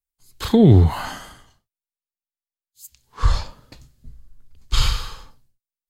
voice of user AS060822